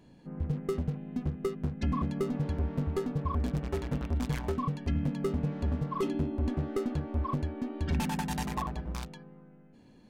a mix of hard and soft. yamaha dx7 chords over FM drums and synth
dx7, distorion, ableton, keys, yamaha, fast, digitopia-miniatures-competition, synth, operator, drum, fm